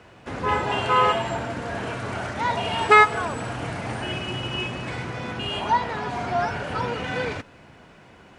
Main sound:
horn honk